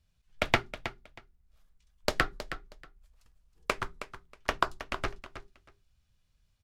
More steps but these end in a higher pich.
foley, rhythm, steps